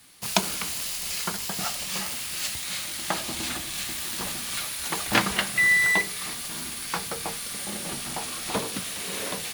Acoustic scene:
kitchen